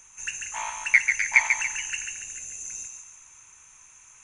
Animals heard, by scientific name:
Leptodactylus podicipinus, Pithecopus azureus, Scinax fuscovarius